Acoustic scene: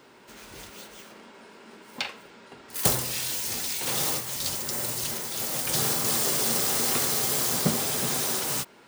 kitchen